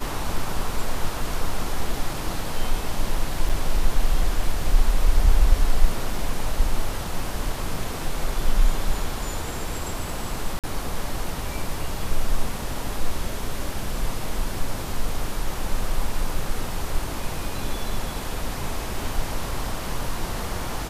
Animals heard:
Golden-crowned Kinglet, Hermit Thrush